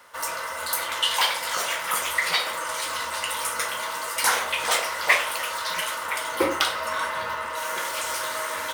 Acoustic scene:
restroom